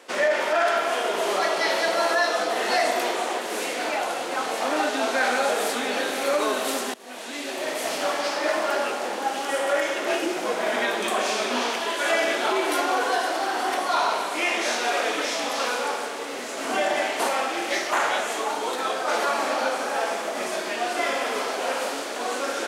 Portugese Fish Market
Busy market in a town in Portugal. Atmospheric background for film or audio projects.